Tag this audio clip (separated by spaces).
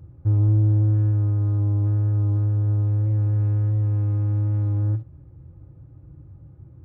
brass cardboard multisample trumpet tube